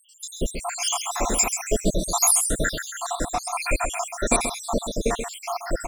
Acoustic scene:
subway